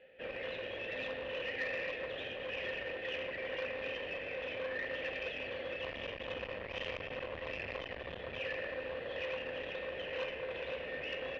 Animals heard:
American Robin, Hermit Warbler